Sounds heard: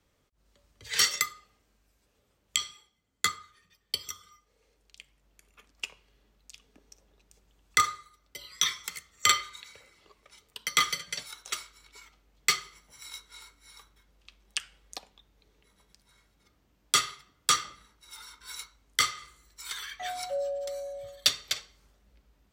bell ringing